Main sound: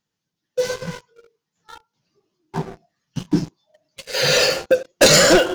cough